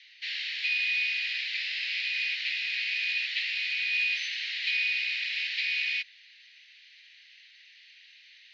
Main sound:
slide rail